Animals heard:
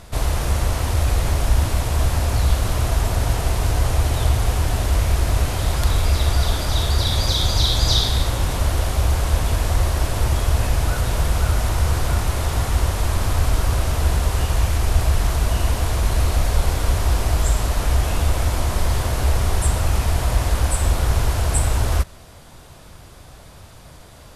Ovenbird, unidentified bird